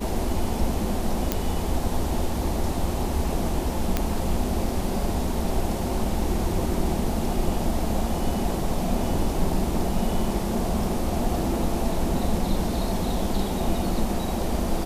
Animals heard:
Ovenbird, Red-breasted Nuthatch, Winter Wren